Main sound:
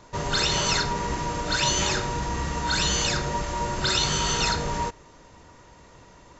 slide rail